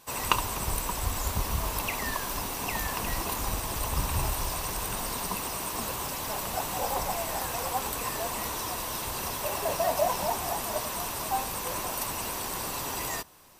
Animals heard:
African Emerald Cuckoo